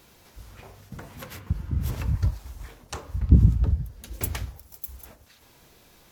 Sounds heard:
footsteps, keychain